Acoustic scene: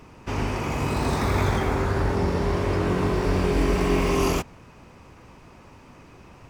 street